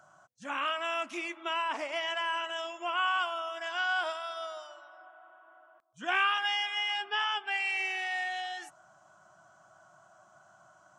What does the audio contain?
trying to keep head out of water drowing in misrey
Record, singing, Vocal, Voice